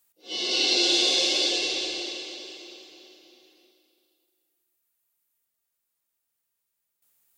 Orchestral Cymbals 2
Just made crashes sound more like an orchestral assembly with mixing crashes and reverb. Its all free enjoy.
FREE
assembly, Crash, Cymbal, Cymbals, Drumming, Drums, Orchestral, Theatrical